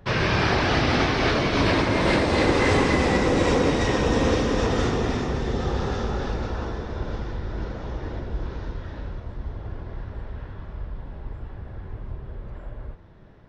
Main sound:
airplane